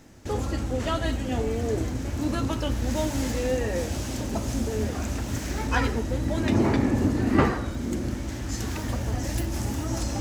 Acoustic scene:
crowded indoor